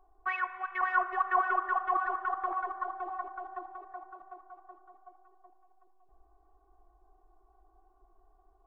Sound FX2
Wah FX sound synthetized.
sound, wah, additional, FX, hit, fundal, effect, ambiance, synth